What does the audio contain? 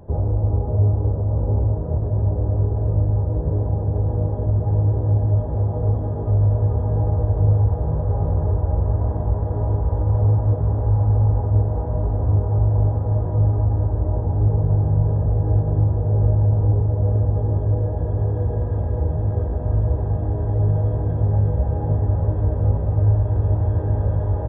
Sustained M7 chord, root note E3, 45BPM.
This is a small preview of an upcoming ambient sample pack I'm working on, which I'll be releasing to promote a short EP I've completed this year. The pack will come with lots of soft pads, synth one shots and soundscapes. As always, feedback is very welcome!